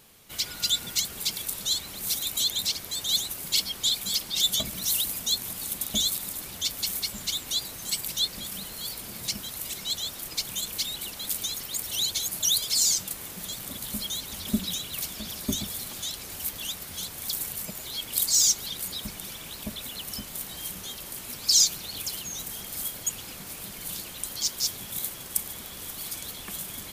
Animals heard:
Red-billed Firefinch, Tawny-flanked Prinia